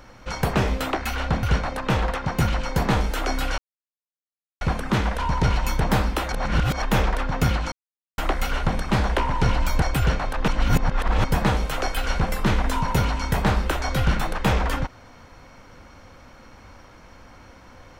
beat tricombo 5
Heavy contrast with the ambient sampler and the hard beat. Logic
120-bpm, ambient, beat, hard